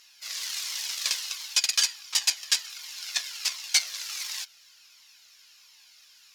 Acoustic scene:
kitchen